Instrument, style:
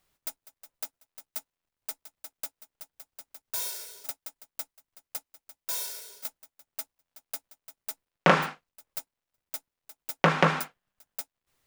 drum kit, rock